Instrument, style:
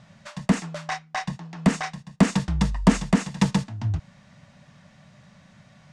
drum kit, funk